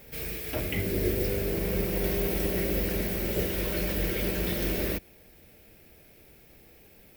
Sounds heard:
microwave, running water